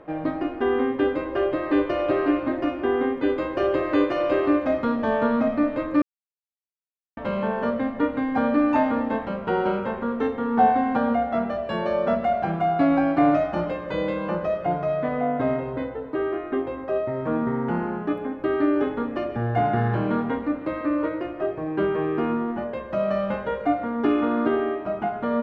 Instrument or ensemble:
solo piano